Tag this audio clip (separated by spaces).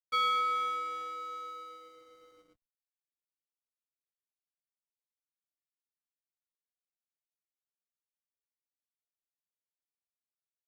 bell box boxing ding effect fight game intros percussion sfx signal sound sound-design sound-effect sport